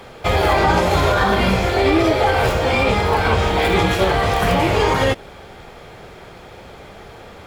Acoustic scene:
crowded indoor